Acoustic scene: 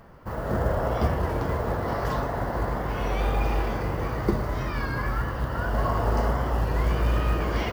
residential area